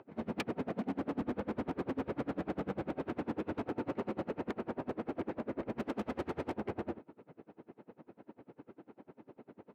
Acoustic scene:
car